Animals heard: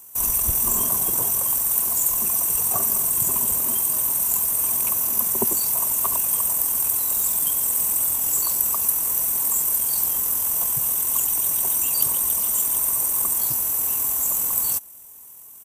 Gray Apalis, Spectacled Weaver